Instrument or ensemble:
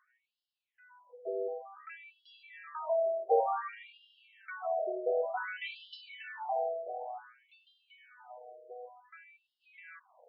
solo piano